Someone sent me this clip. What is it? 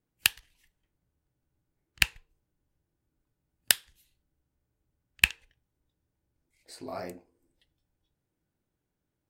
Taurus G2c Uncut Foley
Full uncut foley of my 9mm Taurus G2c. Multi-Purpose. Recorded indoors using a Blue-Yeti microphone. Cleaned in Audacity.
holster, 9mm, zip, reload, weapon, game, military, gun, pick-up, unzip, Taurus, click, slide, velcro, glock, shooter, war, equipment, belt, handgun, fabric, inspect, backpack, foley, inventory, pistol, police, firearm